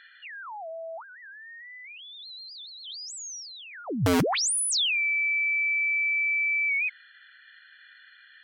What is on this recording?
sweep03 careful
Sweeps created in SuperCollider, controlled the movement of the mouse.
electronic, sound, supercollider, sweep